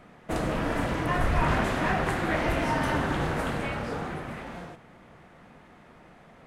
808 Kings Cross Underground 8
The sounds of an underground train station; passenger voices, a departing train, footsteps, an announcement. Recorded in London Underground at Kings Cross station.
field-recording, london-underground, speech, announcement, tube, underground, london